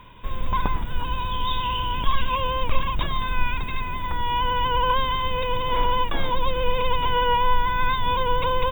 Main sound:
mosquito